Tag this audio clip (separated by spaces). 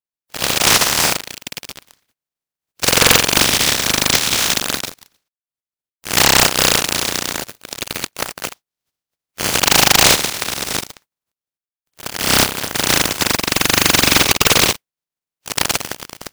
monster beast growl hound animal snarl